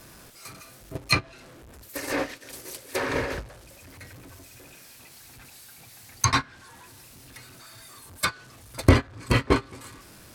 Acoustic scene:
kitchen